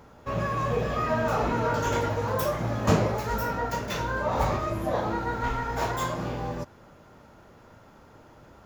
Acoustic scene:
cafe